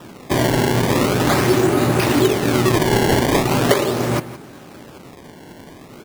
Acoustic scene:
restaurant